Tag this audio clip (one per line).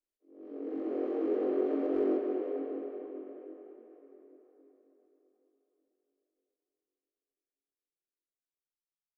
1500-AD
battle
foghorn
horn
leave-battle
solders
war